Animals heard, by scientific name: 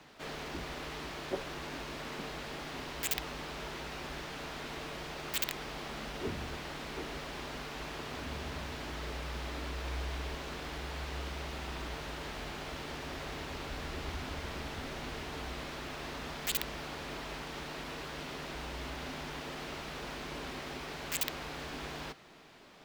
Leptophyes calabra